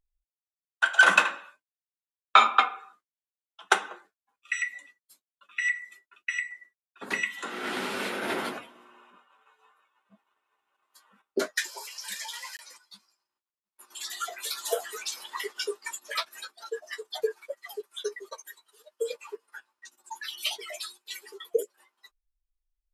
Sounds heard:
microwave, running water